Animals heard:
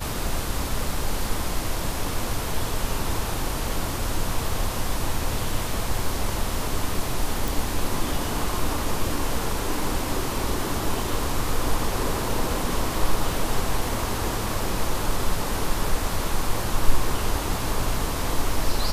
Common Yellowthroat